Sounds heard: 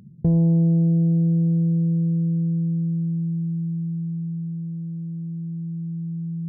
bass guitar, guitar, plucked string instrument, musical instrument, music